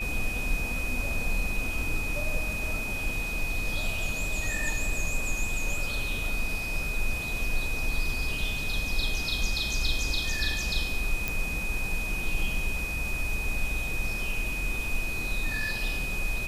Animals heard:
Black-and-white Warbler, Black-throated Blue Warbler, Blue Jay, Ovenbird, Red-eyed Vireo